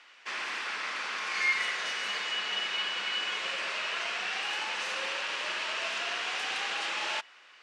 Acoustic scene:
subway station